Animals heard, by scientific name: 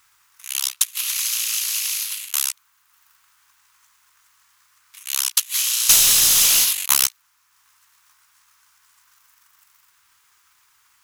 Arcyptera fusca